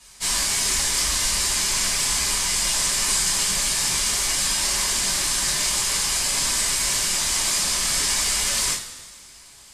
a small torrent clashes at the bottom of a ravine/un arroyo al fondo de un barranco
andalucia, field-recording, nature, south-spain, water